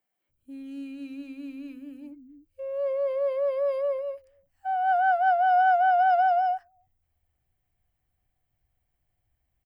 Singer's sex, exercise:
female, long tones